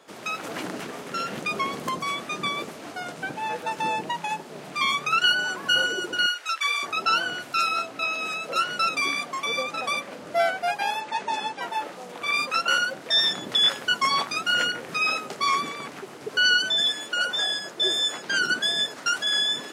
Kamakura Leaf Music - Japan
A group of elderly Japanese men and women gather in a park outside the Kamakura Museum of National Treasures a create music by simply playing a leaf, Kamakura Japan.